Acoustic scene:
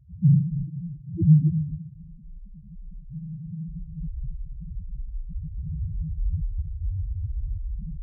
elevator